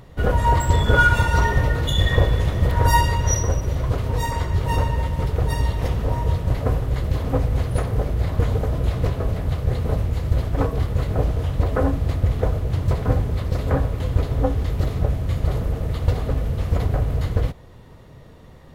A close up recording of the escalator at Nation RER station in Paris. Very squeaky at the beginning, turning into a nice rumble.